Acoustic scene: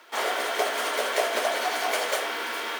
restroom